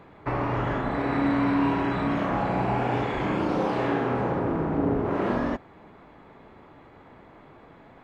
piano torture
The sound of a piano totured into a screaming atonal noise. I cannot stop doing this. Part of my Hazardous Material pack.
noise, music, distortion, dark, processed, piano, sci-fi, electronic, electro